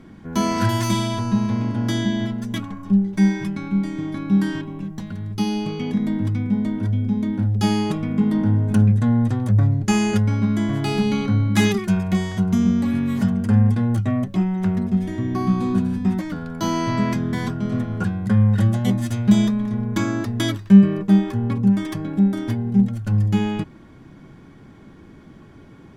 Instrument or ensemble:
acoustic guitar